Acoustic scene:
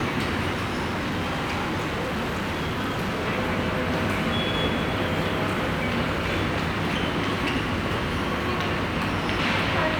subway station